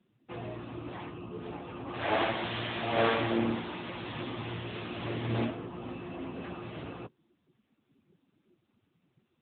0334 Water machine
Machine with pressure water for cleaning. Motorbike. Jungang Market.
20120629
field-recording, korea, machine, market, seoul, water